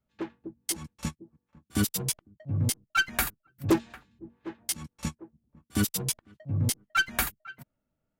Massive Loop -31
Another weird experimental drumloop with a slight melodic touch created with Massive within Reaktor from Native Instruments. Mastered with several plugins within Wavelab.
loop, experimental